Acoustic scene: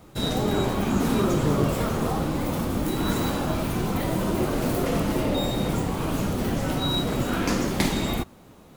subway station